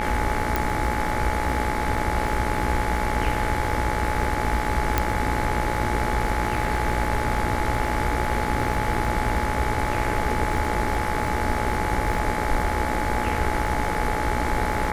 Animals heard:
Veery